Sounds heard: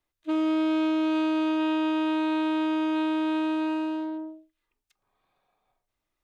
wind instrument and woodwind instrument, musical instrument, music